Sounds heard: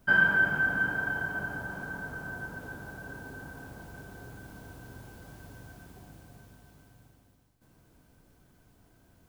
piano, keyboard (musical), musical instrument, music